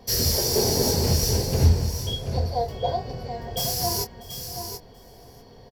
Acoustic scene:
bus